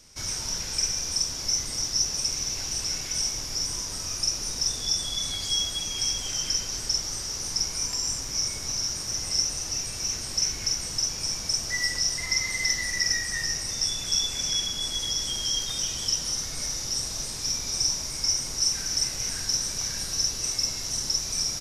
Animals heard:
Amazonian Grosbeak, Black-faced Antthrush, Buff-breasted Wren, Hauxwell's Thrush, Solitary Black Cacique